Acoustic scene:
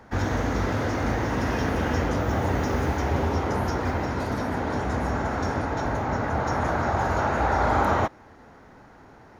street